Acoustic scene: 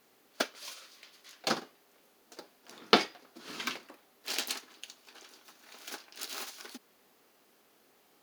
kitchen